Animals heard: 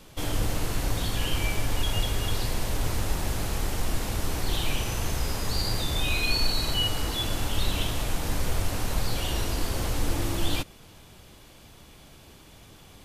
Black-throated Green Warbler, Eastern Wood pewee, Hermit Thrush, Red-eyed Vireo